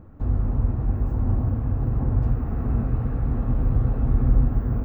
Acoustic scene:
car